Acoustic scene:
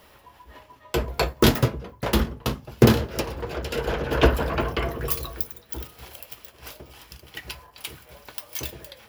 kitchen